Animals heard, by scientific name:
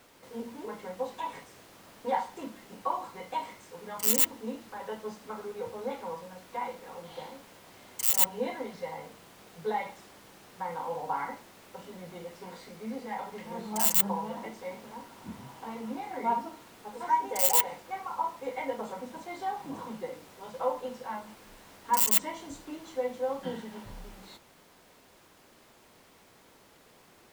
Incertana incerta